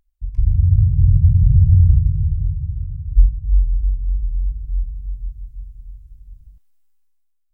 Bassy Ambient Sounds/Hits
A few noises created by hitting the mic and its surrounding surfaces, with a big boost of bass, normalised and reverbed. Created by Hjalmar for Red Moon Roleplaying.
ambient, bass, bassy, boom, dark, hits, low, noises